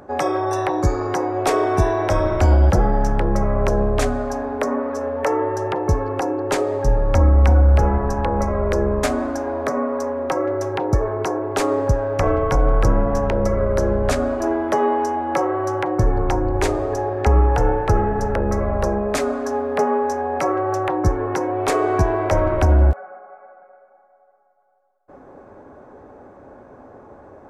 The Lair
adventure, dark, lair